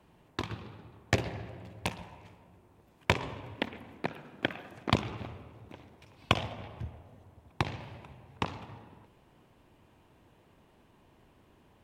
Basket ball on a concrete floor
Sounds recorded from a prision.
ball, basket, basketball, bounce, concrete, floor, play, prison